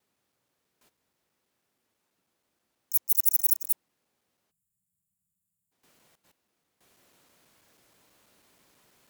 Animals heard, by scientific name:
Sorapagus catalaunicus